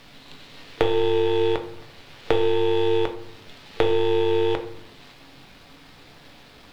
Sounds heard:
telephone, alarm